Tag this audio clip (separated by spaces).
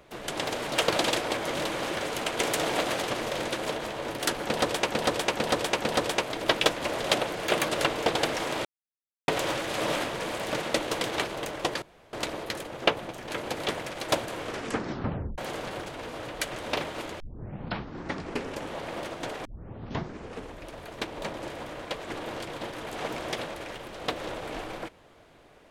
recording field storm a during hail